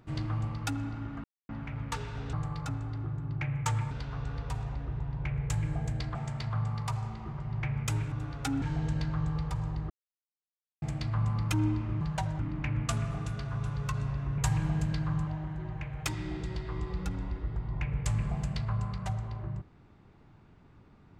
Fish - Cinematic soundtrack background music
atmosphere, background, beat, cinematic, drama, dramatic, electric, electro, film, Hollywood, movie, music, phantom, repetition, soundtrack, suspense, thrill